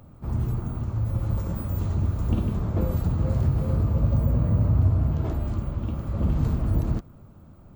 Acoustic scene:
bus